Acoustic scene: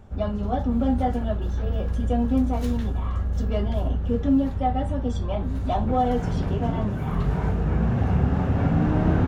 bus